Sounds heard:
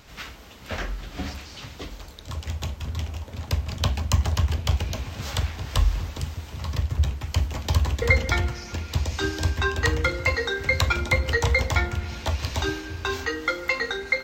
keyboard typing, phone ringing